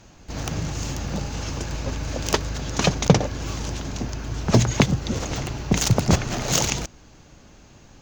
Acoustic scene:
car